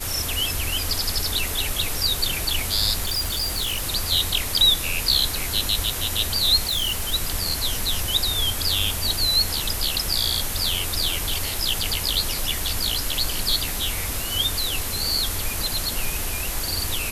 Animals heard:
Eurasian Skylark